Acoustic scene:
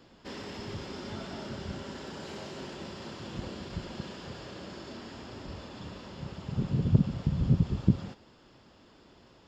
street